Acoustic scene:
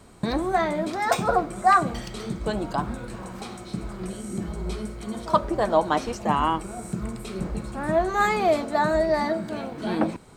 restaurant